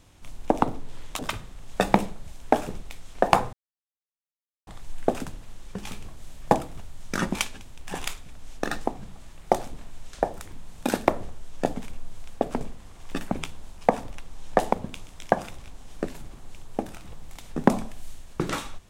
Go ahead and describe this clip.
walking with my wooden shoes on a concrete road. Equipment that is used: Zoom H5 recorder + Audio-Technica BP4025 Microfoon.